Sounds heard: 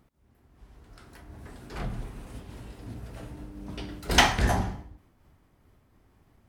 sliding door, slam, door, domestic sounds and home sounds